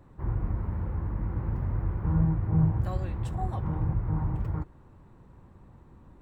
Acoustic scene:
car